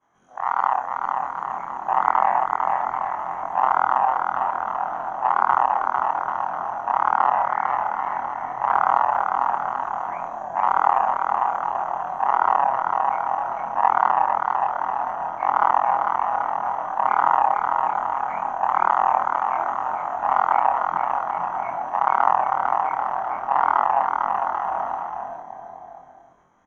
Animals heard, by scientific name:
Leptodactylus fuscus, Phyllomedusa sauvagii, Pithecopus azureus